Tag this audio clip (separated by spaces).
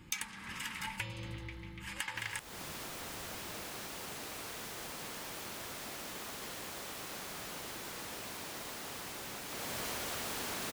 screech ice dry abuse scratch